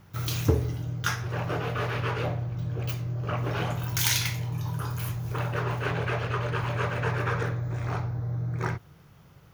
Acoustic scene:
restroom